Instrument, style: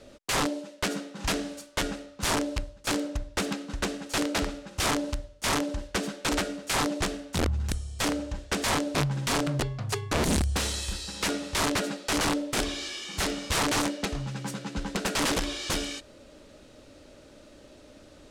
drum kit, neworleans